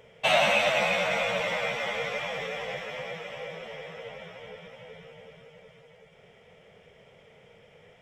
Sound Effect: Flight
Hissing sound, cartoon flying device sfx.
air, airplane, cartoon, flight, fly, hissing